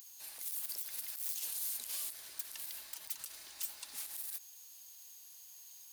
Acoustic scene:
car